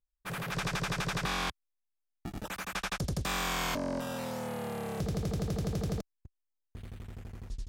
Bend a drumsample of mine!
This is one of my glitch sounds! please tell me what you'll use it for :D
android, art, artificial, bit, command, computer, console, cyborg, databending, droid, drum, error, experiment, failure, game, Glitch, machine, rgb, robot, robotic, space, spaceship, system, virus